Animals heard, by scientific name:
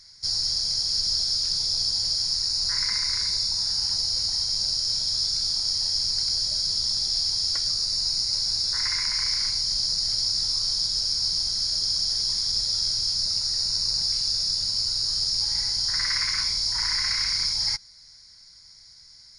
Boana albopunctata